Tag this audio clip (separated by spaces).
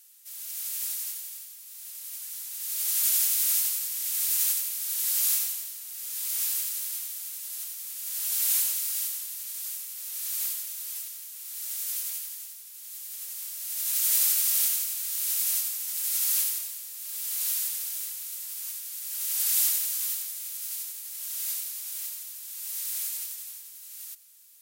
reaktor ambient